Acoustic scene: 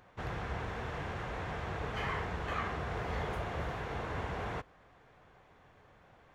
subway